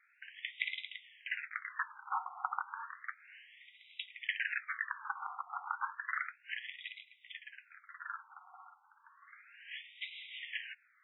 Shaking Gun
Shaking, Shakes, Gun, Shooting